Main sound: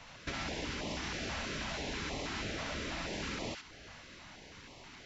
fan